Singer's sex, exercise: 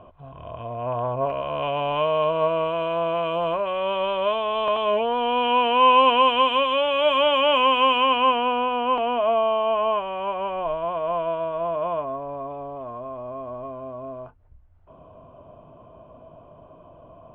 male, scales